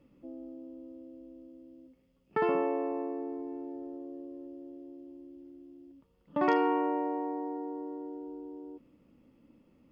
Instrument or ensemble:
electric guitar